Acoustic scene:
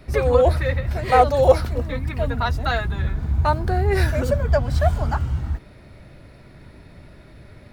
car